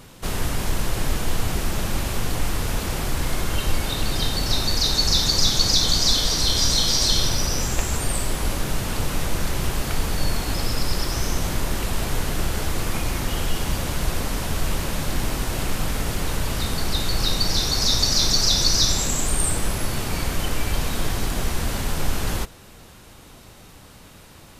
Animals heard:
Black-throated Blue Warbler, Blackburnian Warbler, Hermit Thrush, Ovenbird, Swainson's Thrush